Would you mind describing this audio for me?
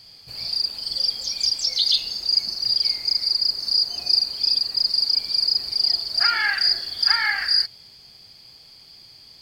Pinzon Vulgar :: Common chaffinch
En primer plano canta un pinzón vulgar, hay un fondo de grillos, se oye el graznido de una corneja.
Grabado el 01/06/14
In the foreground singing a common chaffinch, there is a background of crickets, the caw of a carrion crow is heard.
Recorded on 01/06/14
birds, chaffinch, crickets, crow, grillos, La-Adrada, naturaleza, nature, pajaros, pinzon-vulgar, Spain